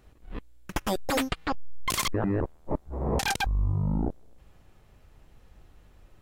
An old drum machine played through a Nord Modular and some pitch shifting effects and echos.
modular, drum, idm, digital, sound-design, 808, beat